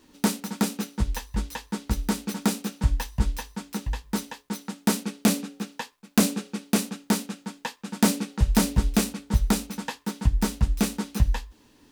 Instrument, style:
drum kit, latin